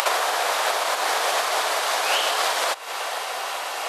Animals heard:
Great Crested Flycatcher